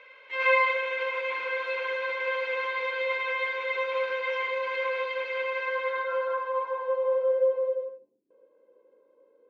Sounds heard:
bowed string instrument, musical instrument, music